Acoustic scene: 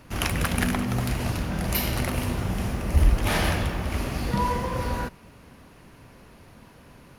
restaurant